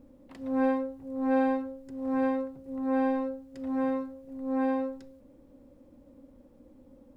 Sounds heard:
organ, keyboard (musical), musical instrument, music